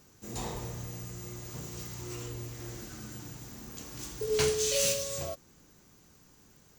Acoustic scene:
elevator